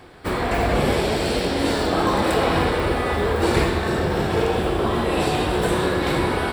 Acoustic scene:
crowded indoor